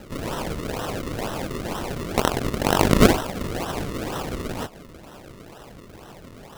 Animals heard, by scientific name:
Poecilimon obesus